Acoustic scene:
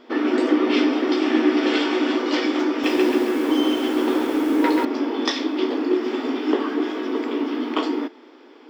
park